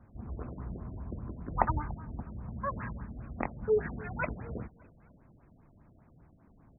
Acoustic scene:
park